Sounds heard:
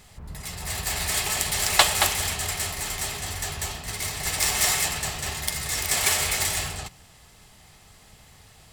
rattle